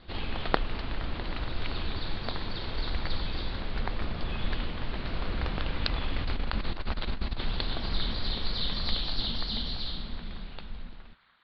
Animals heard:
Ovenbird, Red-eyed Vireo